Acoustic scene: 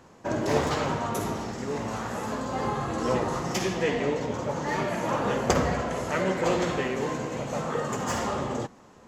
cafe